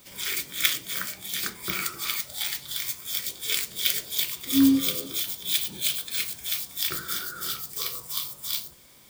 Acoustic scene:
restroom